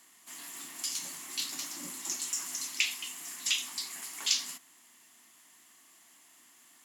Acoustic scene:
restroom